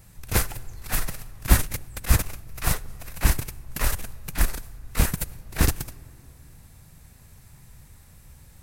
snow footsteps
Some walking in the snow. Loops seamlessly. Recorded with a Roland Edirol R-09HR and edited in Adobe Audition.
feet, snow